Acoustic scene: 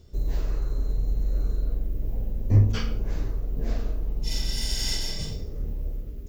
elevator